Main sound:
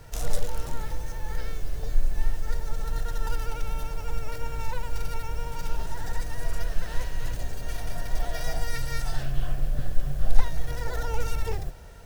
mosquito